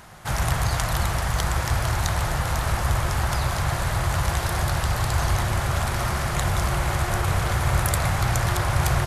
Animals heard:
American Goldfinch